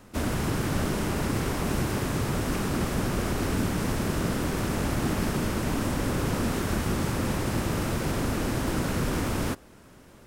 I sat in the middle of a waterfall on a large rock in the middle of the river Grövlan in northern Dalarna in Sweden and recorded its noise with two of Line Audio's OM1.
fall, nature, river, stream